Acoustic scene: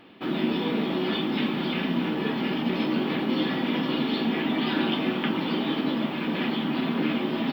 park